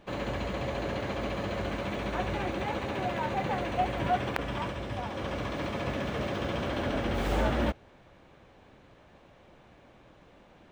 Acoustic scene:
street